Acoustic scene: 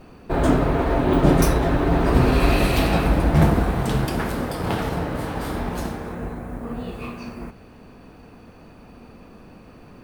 elevator